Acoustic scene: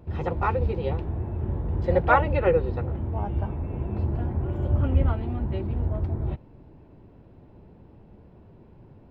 car